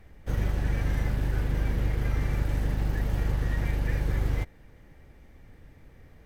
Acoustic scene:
bus